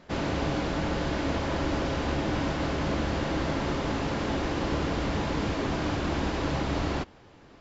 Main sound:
fan